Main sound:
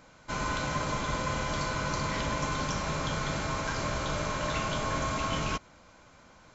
pump